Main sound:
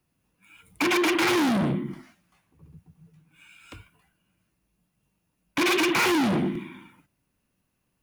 throat clearing